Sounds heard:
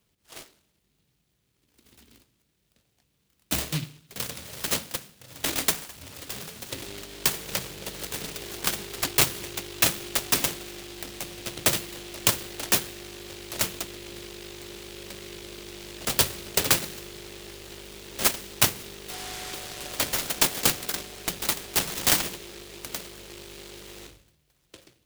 bell ringing, coffee machine, cutlery dishes